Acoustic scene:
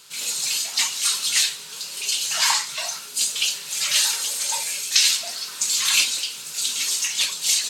restroom